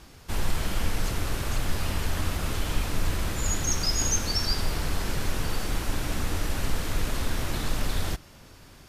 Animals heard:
Brown Creeper, Ovenbird